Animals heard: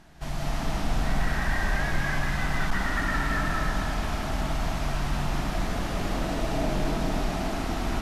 Erckel's Francolin